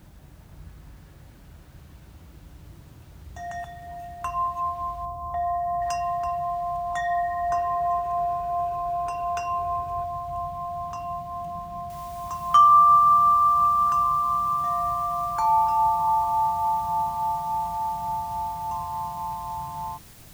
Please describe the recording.
Just some pretty wind chimes.